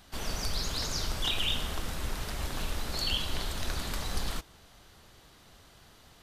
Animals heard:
Chestnut-sided Warbler, Ovenbird, Red-eyed Vireo